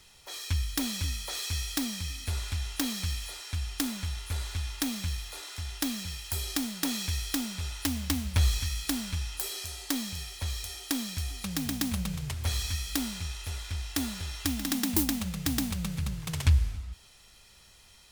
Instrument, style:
drum kit, rock